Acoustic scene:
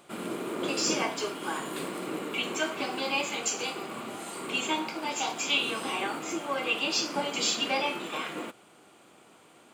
subway